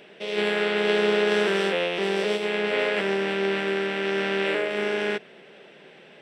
derived from a song about Francois, he is someone's cat :)
funny, vocoder